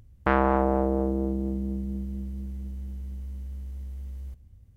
Ow Bass
wobble sweep sound created on my Roland Juno-106
bass, hit, sub, wobble